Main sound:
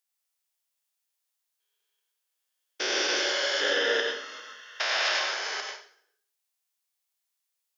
cough